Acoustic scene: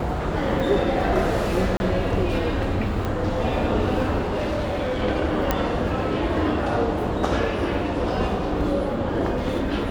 crowded indoor